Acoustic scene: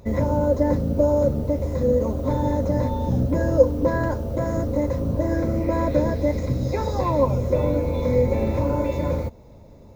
car